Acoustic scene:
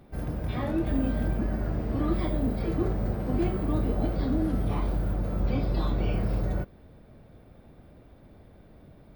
bus